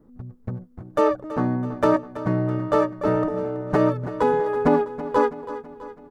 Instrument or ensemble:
acoustic guitar